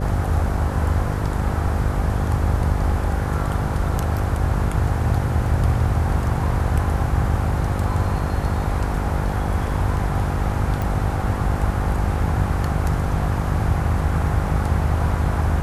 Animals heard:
Song Sparrow